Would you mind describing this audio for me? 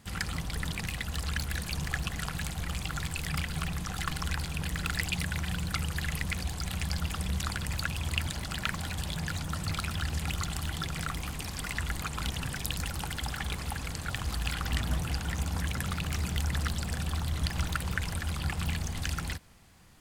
water flow roll 1
Sound of water flow on roll. This water flows from wastewater tube the riverside near Leningradsky bridge.
Recorded: 2012-10-13.
city, noise, wastewater, water, water-flow, water-roll